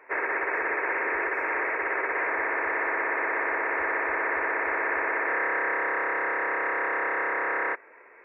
Yesterday I was on my radio scanner and while I was skaning for different channels, I picked up some of these transmissions which I've heard before. The sound of a ham radio transmission. If you have a scanner that scans police radios, ham radios or aircraft, you can also pick this transmission up if somebody plays that sound. Do you have a walkie-talkie, you might be able to receive this transmission if you're close to whoever's doing it.